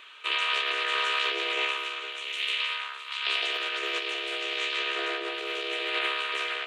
RadioAM wah voc ppdelay
Recording of an AM output from AIWA FR-C12 Radio.
Sound postprocessed with PingPongDelay, WahWah and Vocoder using Ableton Live 8.3.
wahwah, pitched, radioAM